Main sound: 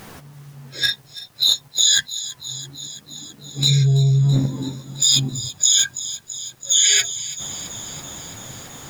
sniff